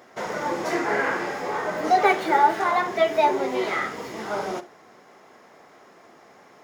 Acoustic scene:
crowded indoor